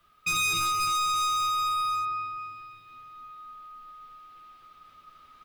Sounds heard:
keyboard (musical), musical instrument, music